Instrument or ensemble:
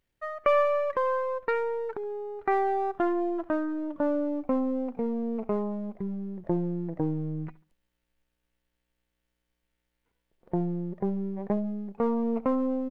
electric guitar